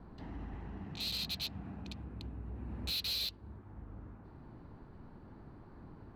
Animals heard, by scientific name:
Psaltoda plaga